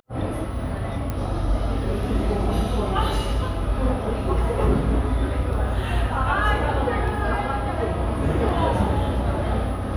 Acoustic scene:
cafe